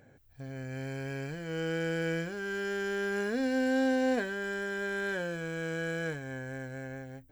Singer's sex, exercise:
male, arpeggios